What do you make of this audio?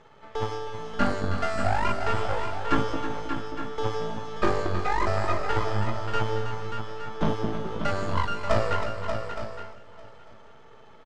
bell synth loop 140bpm
ambient, bell, breakdown, pad